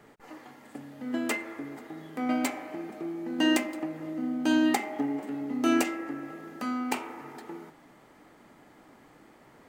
Random stringz
Uneek guitar experiments created by Andrew Thackray
Guitar, instrumental, strings